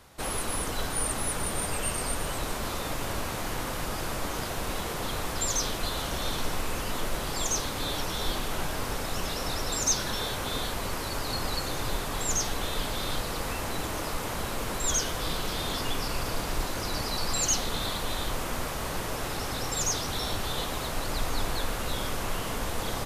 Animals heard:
Green-tailed Towhee, MacGillivray's Warbler, Mountain Chickadee, Mountain Quail, Yellow-rumped Warbler